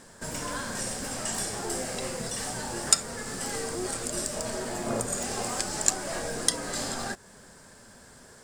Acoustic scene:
restaurant